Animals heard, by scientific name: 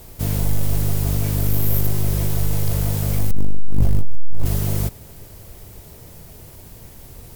Poecilimon lodosi